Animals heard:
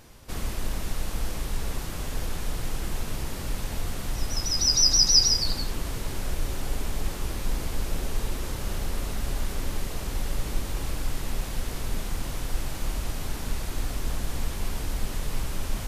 Yellow-rumped Warbler